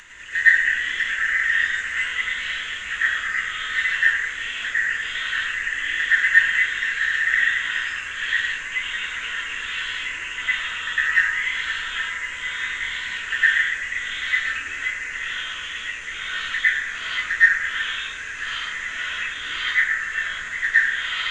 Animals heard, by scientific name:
Boana bischoffi, Leptodactylus latrans, Scinax perereca, Sphaenorhynchus surdus